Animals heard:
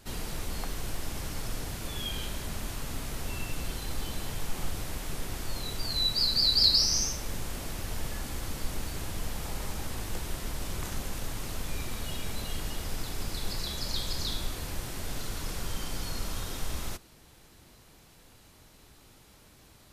Black-throated Blue Warbler, Blue Jay, Hermit Thrush, Ovenbird, Winter Wren